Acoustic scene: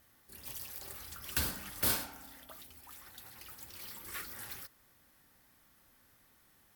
kitchen